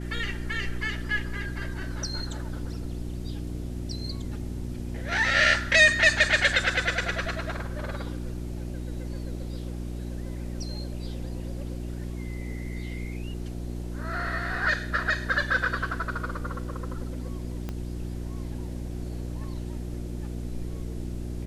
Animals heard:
Chinese Hwamei, Erckel's Francolin, Hawaii Amakihi, Warbling White-eye